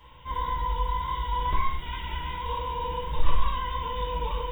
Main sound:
mosquito